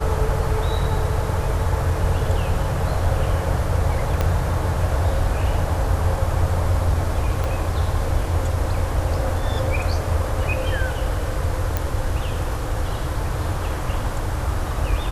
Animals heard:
Gray Catbird, Red-eyed Vireo